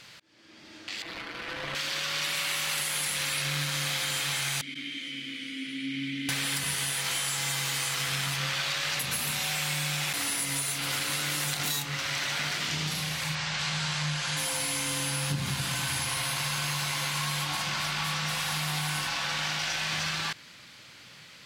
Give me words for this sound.
Grinder Hand type Small large tank
Electric hand grinding process. Working on large steel tank
Industrial, Metalworking, Factory, field-recording